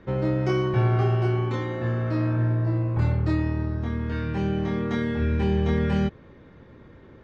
piano improvB 2 27 2011
Recorded using an Alesis QS8 keyboard using a direct signal. This sound file is unedited so you will most likely hear mistakes or musical nonsense. This sound file is not a performance but rather a practice session that have been recorded for later listening and reference. This soundfile attempts to pertain to one theme, as some of the older files can be very random. Thank you for listening.
electric, improv, improvisation, piano, practice, rough, theme, unedited